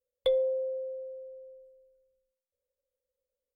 Kalimba thumb piano - middle C note